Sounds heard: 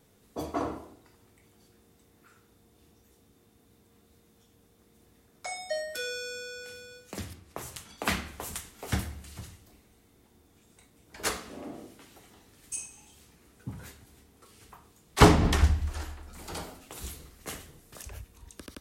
bell ringing, cutlery dishes, door open close, footsteps